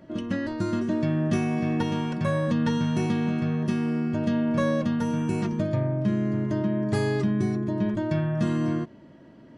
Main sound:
guitar